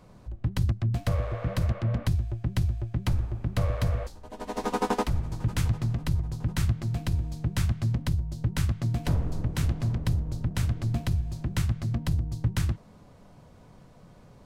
Rolling Techno.
Synths:Ableton live,Kontakt,Reason,Silenth1.
Bass, Beat, Clap, Dance, Drum, Drums, EDM, FX, HiHat, House, Kick, Loop, Minimal, Music, original, Snare, Stab, Techno